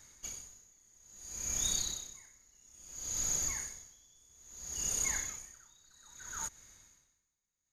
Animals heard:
Barred Forest-Falcon, Piratic Flycatcher, Thrush-like Wren